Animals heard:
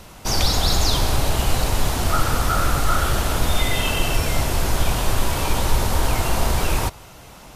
American Crow, Chestnut-sided Warbler, Wood Thrush